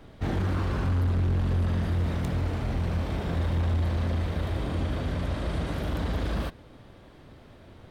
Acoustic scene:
street